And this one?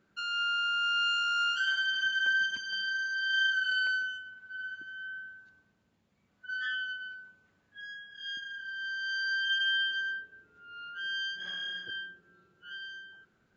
Israel Hek bip
Iron gate opening slowely somewhere in a nature reserve in Israel
Gate, iron, israel, Metal